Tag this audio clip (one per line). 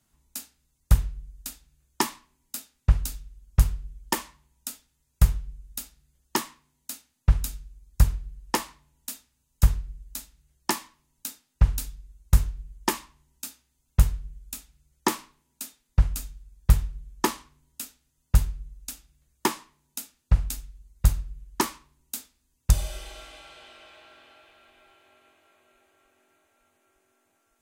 110-bpm
ballad
beat
drums